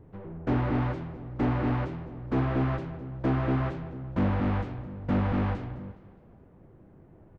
trance coder 7 Bangbang 130
A little more upbeat than the melodic one.
95, trance, techno, bpm